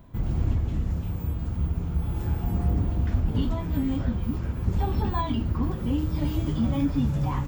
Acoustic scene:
bus